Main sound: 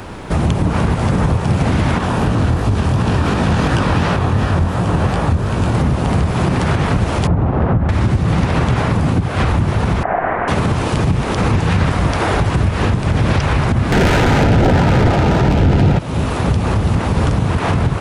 rain